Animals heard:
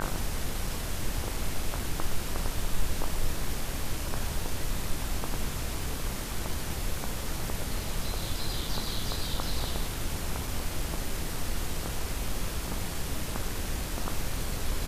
Ovenbird